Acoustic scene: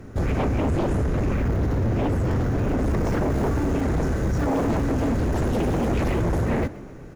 subway